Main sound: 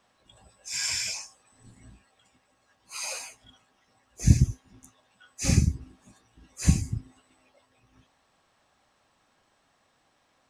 sniff